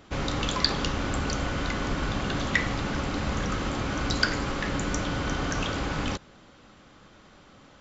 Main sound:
pump